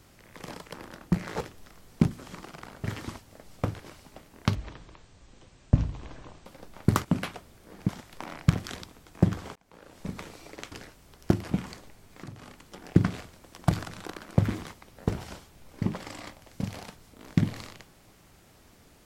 Walking on concrete: trekking boots. Recorded with a ZOOM H2 in a basement of a house, normalized with Audacity.